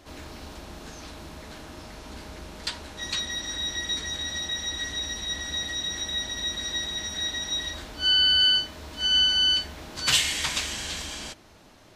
Train Service to Portsmouth
The doors of a train opening and closing at a station.
Train, Travel, Announcement